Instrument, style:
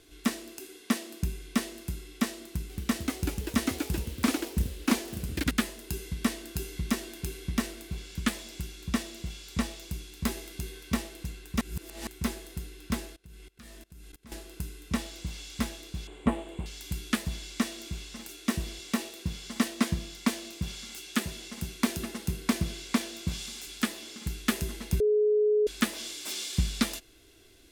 drum kit, rock